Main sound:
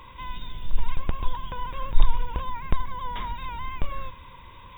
mosquito